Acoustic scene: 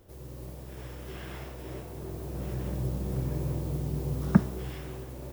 elevator